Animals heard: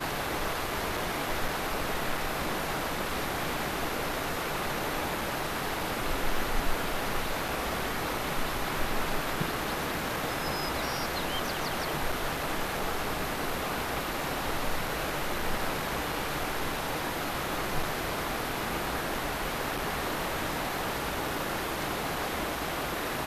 White-crowned Sparrow